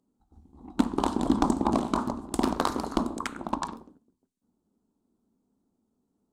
Falling Rock
A large rock wall falling down.
Stone, Rock, Falling